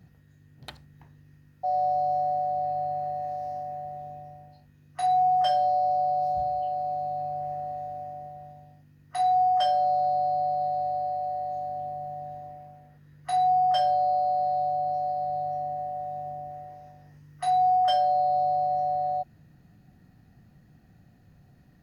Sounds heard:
bell ringing, footsteps